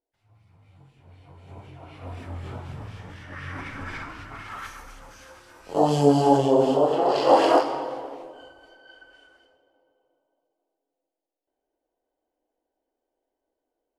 Ambient alien sound 05
Simulated ambient alien sound created by processing field recordings in various software.
alien, galaxy, droid, robotic, mechanical, spaceship, android, artificial, machine, ambient, synthetic, cyborg, space, intelligent